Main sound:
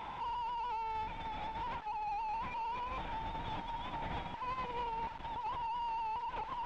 mosquito